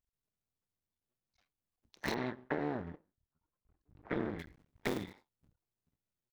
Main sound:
throat clearing